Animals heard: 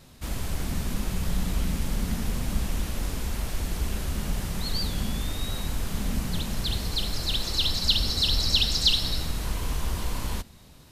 Eastern Wood pewee, Ovenbird, Pine Warbler